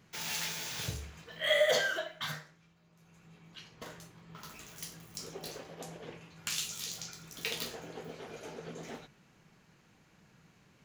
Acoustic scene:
restroom